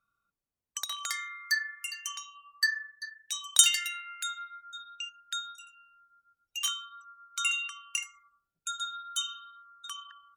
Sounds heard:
wind chime, chime, bell